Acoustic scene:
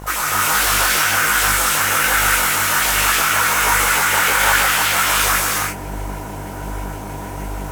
restroom